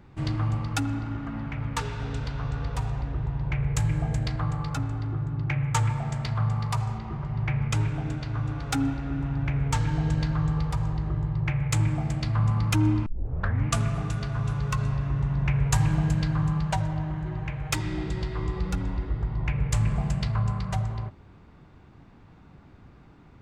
Fish - Cinematic soundtrack background music
atmosphere, background, beat, cinematic, drama, dramatic, electric, electro, film, Hollywood, movie, music, phantom, repetition, soundtrack, suspense, thrill